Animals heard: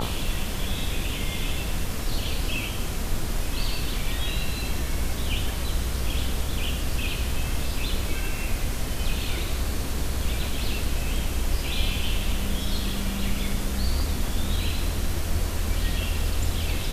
Eastern Wood pewee, Ovenbird, Red-breasted Nuthatch, Red-eyed Vireo